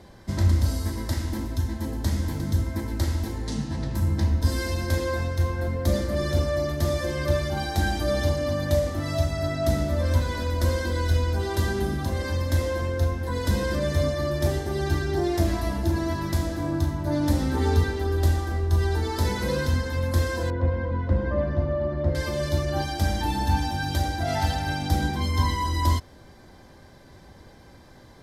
13092014 gronów digital piano
Fieldrecording made during field pilot reseach (Moving modernization
project conducted in the Department of Ethnology and Cultural
Anthropology at Adam Mickiewicz University in Poznan by Agata Stanisz and Waldemar Kuligowski). The pice of music played by an informant. The music player was a grandson who had came to Gronów to play during his granfather birthday. Recordist: Adrianna Siebers. Editor: Agata Stanisz
digital-piano, player, birtday, w, fildrecording, music, village, gron, party